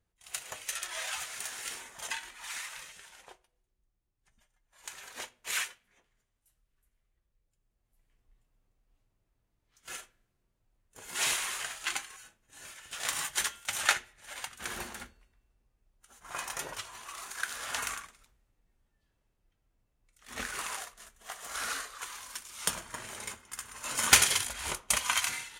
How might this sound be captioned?
sheet metal pieces drag on workshop floor various1
drag, floor, metal, pieces, sheet, various, workshop